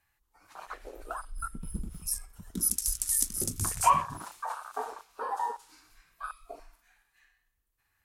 dog small whimper +run
dog, run